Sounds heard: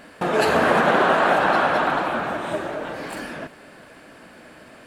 crowd, human group actions